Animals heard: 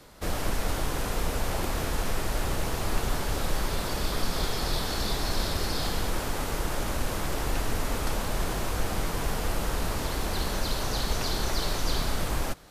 Ovenbird